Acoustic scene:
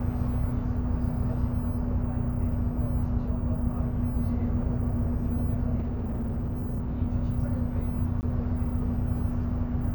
bus